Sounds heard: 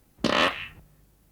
fart